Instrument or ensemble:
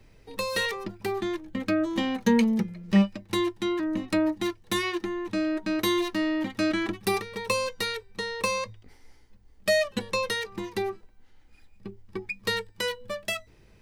acoustic guitar